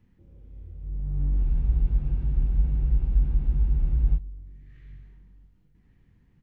Hell's Foundation D
What would Hell's foundation sound like ?
large, movement, foundation, hell